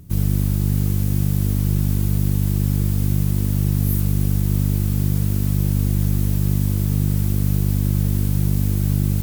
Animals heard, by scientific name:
Pholidoptera macedonica